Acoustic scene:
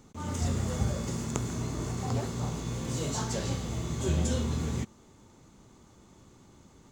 cafe